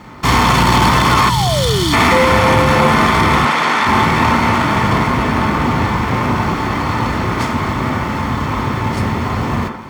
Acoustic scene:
street